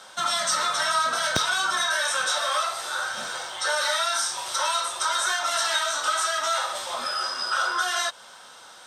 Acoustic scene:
crowded indoor